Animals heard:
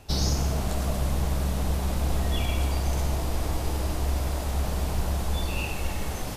Common Yellowthroat, Dark-eyed Junco, Wood Thrush